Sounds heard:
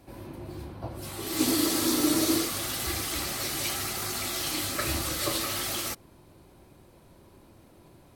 running water